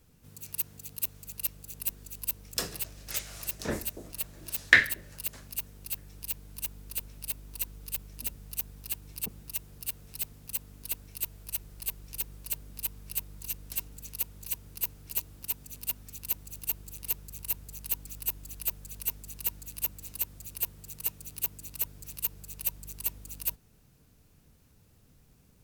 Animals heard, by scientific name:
Antaxius spinibrachius